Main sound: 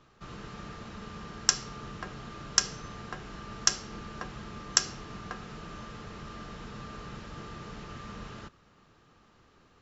valve